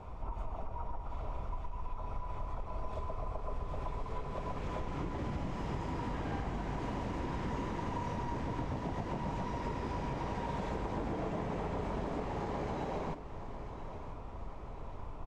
Metro passes 090407T2145
The Metro passes going from Gubbängen to Tallkrogen. The recording was made 7 April 2009 at 21:45 with a Zoom H2.
metro, stockholm, train